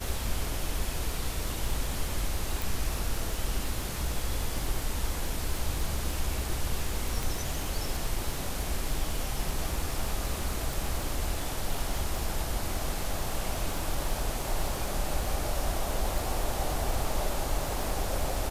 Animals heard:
Brown Creeper